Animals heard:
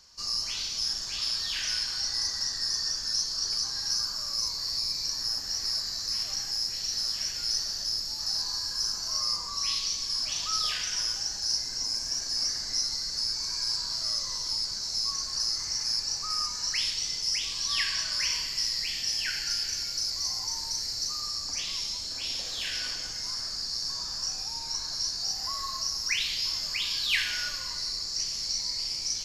Black-faced Antthrush, Dusky-capped Greenlet, Hauxwell's Thrush, Mealy Parrot, Purple-throated Fruitcrow, Red-necked Woodpecker, Screaming Piha, Thrush-like Wren, Wing-barred Piprites, unidentified bird